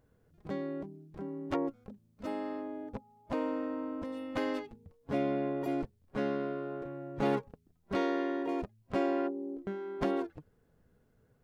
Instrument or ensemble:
acoustic guitar